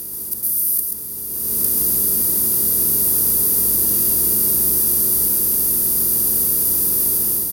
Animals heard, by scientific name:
Poecilimon sanctipauli